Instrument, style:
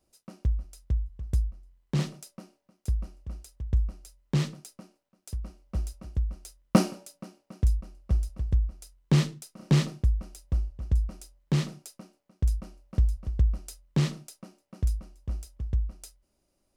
drum kit, hiphop